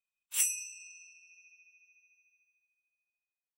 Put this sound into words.
Zyl Finger Cymbals Gliss
Finger cymbals ground together for a sliding glissando effect.
Cymbals, Chimes, Percussion, Hand, Finger, Zil, Zyl, Bell